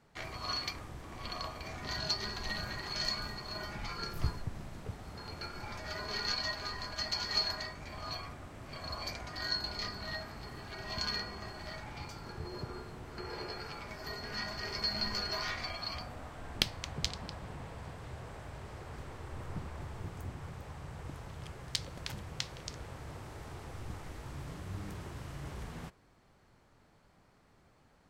rock on concrete stairs and metal railing, milwaukee, wi. outdoor